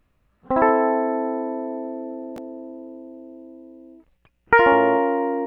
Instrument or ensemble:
electric guitar